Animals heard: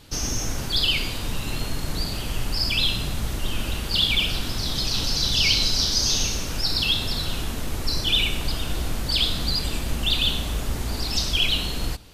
Black-throated Blue Warbler, Eastern Wood pewee, Ovenbird, Red-eyed Vireo